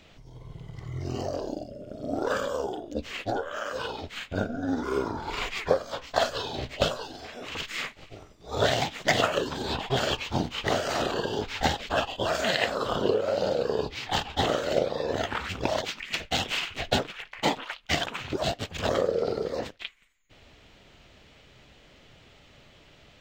werewolf attack 2
The terrible attack of a giant werewolf, really scary and insane, monstrous voice. This is a effect I created for my horror short film Fera Mara.